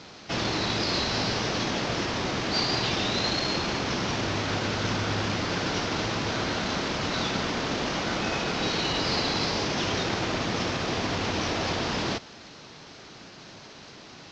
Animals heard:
Black-throated Blue Warbler, Eastern Wood pewee, Hermit Thrush, Ovenbird